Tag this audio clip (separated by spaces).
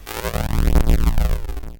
distortion electronic explosion